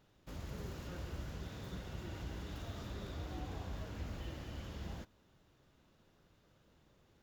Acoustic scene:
residential area